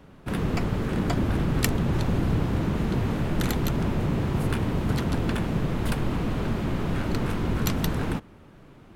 Sound of boats in the pier of Gandía in an afternoon of a day of November with calm weather. You can hear sounds of boats created with the wind with the ambient sound of mediterranean sea.